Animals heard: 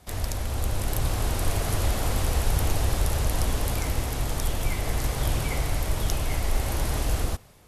Northern Cardinal